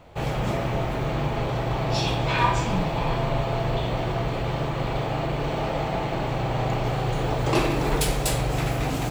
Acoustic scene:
elevator